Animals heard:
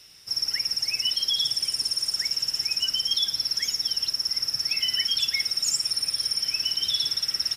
Red-backed Scrub-Robin